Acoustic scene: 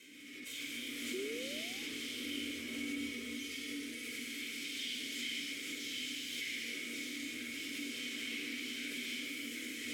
restroom